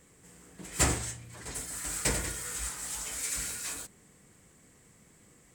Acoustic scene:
kitchen